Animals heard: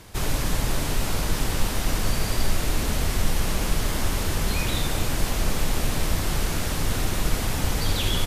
Blue-headed Vireo